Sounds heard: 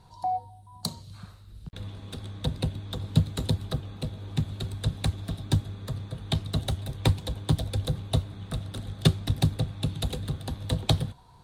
keyboard typing, light switch, phone ringing